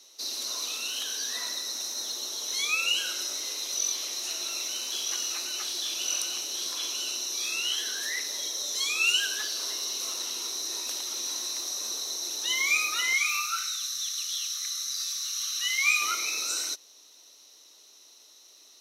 morning birds
Different birdsongs and calls in the garden of our Hotel in Uxmal, Yucatan, Mexico at 6 am. In the background 24 hours choir of cicada and crickets. I cut low frequences to get rid of the noisy generators in the background.Sony Dat-recorder, Vivanco EM35.
ambient, bird, birdsong, field-recording, rainforest, tropical